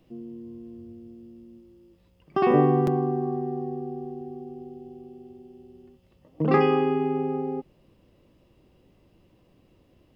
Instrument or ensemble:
electric guitar